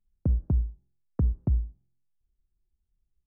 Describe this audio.
KB Heartbeat
Simple heartbeat.
All kind of sounds.